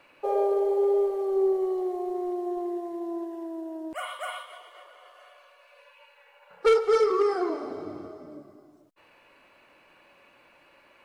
Distant howling pupper
My dog is very tiny, but his howl is pitch shifted with reverb. He looks like a grey fox but howls like a wolf. The sfx is distant howling wolf calls.
distant, howling